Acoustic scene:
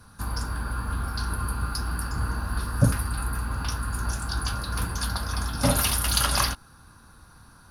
kitchen